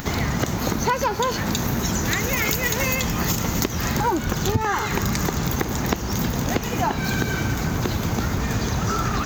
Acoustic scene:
park